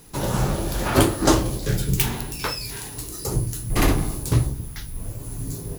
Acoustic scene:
elevator